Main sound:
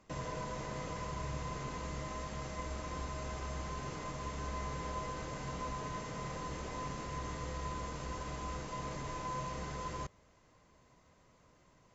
fan